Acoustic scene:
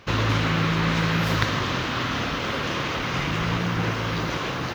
residential area